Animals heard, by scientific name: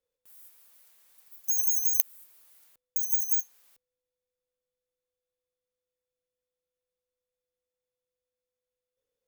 Gryllodinus kerkennensis